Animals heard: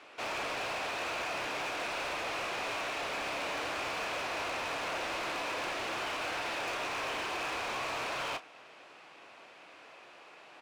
Canada Goose